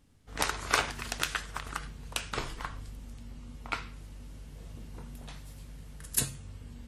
Rolling and lighting a cigarette recorded late at night with my Olympus digital voice recorder WS-100.
household, human, lofi